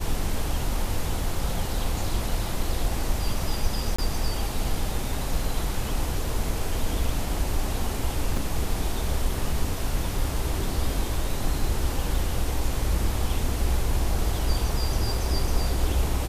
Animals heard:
Eastern Wood pewee, Ovenbird, Yellow-rumped Warbler